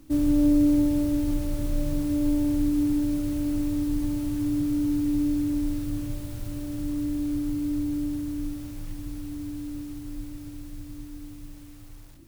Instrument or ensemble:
grand piano